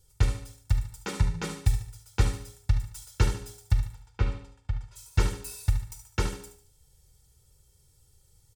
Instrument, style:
drum kit, dance